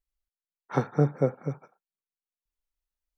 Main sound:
laughter